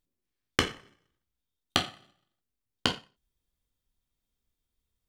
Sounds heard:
hammer, tools